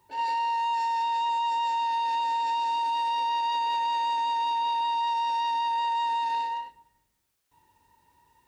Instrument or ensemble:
violin